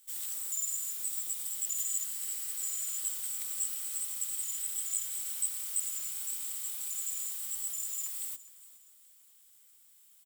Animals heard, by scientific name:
Helicocercus triguttatus